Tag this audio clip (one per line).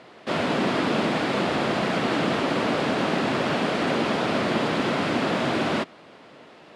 forest
lake
national
waterfall
ypsilon